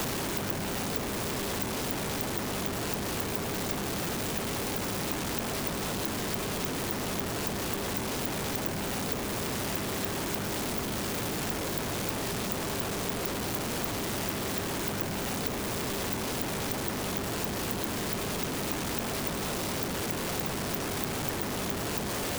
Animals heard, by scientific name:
Cyrtaspis scutata